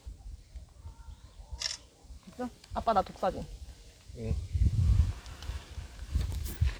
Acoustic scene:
park